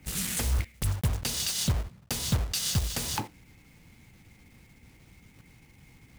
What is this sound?
Drums loop 140BMP DakeatKit-04
140bpm, drums, loop